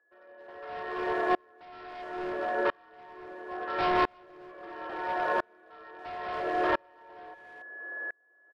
Innenstadt 1b Kirche
Recording around the "Stefansplatz" in vienna.
vienna, stefansplatz, bells